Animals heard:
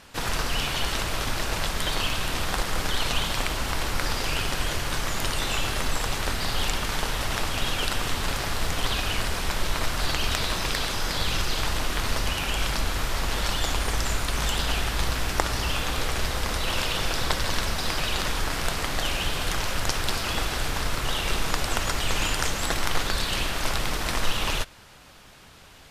Blackburnian Warbler, Ovenbird, Red-eyed Vireo